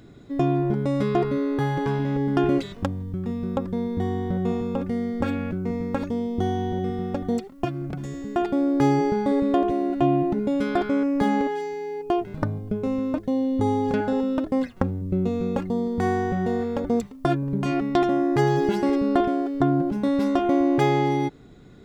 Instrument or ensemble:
acoustic guitar